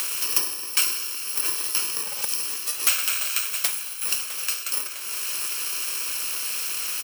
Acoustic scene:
elevator